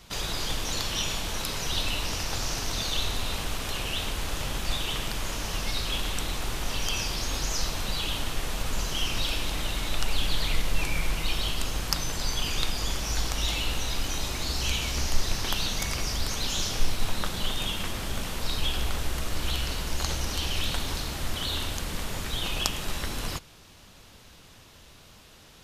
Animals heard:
Black-capped Chickadee, Black-throated Blue Warbler, Chestnut-sided Warbler, Eastern Wood pewee, Indigo Bunting, Red-eyed Vireo, Rose-breasted Grosbeak